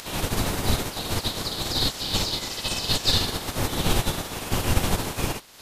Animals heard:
Ovenbird, Scarlet Tanager, Wood Thrush